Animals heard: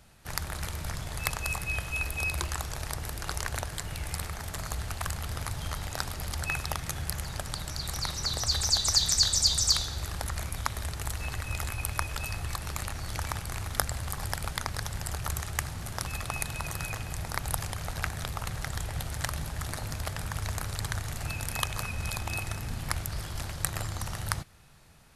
Ovenbird, Tufted Titmouse